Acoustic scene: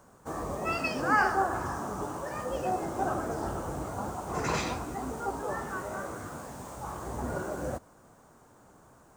park